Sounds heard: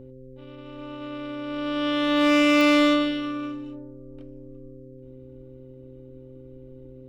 bowed string instrument, musical instrument, music